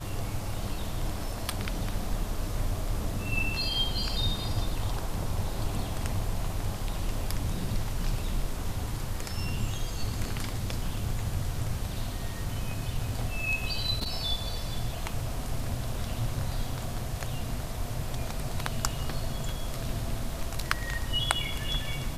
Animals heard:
Hermit Thrush